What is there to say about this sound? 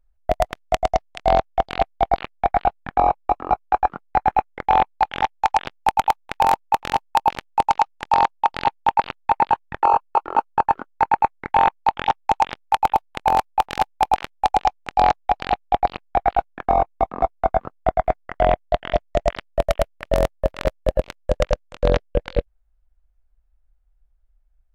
long sine
A synth line inspired by a day in the boiling thermal pools of the Termas del Dayman in Salto Uruguay.
synth, sine, uruguay, acid, del-dayman, lfo